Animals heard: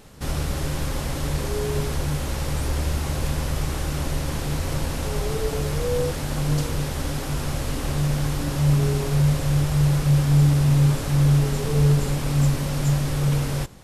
White-tipped Dove